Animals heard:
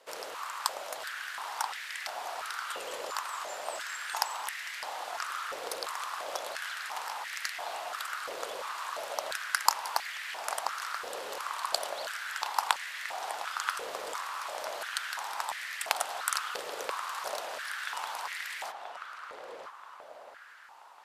Blackburnian Warbler